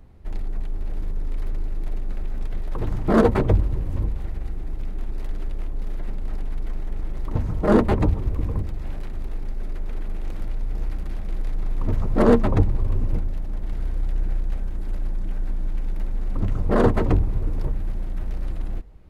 Field recording-windshield wipers on delay with rain from inside my car.
field-recording, rain, weather, windshield-wipers